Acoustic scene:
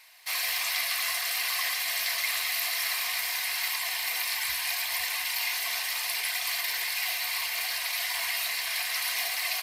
restroom